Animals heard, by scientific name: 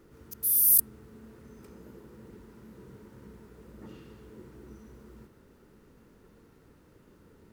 Poecilimon sanctipauli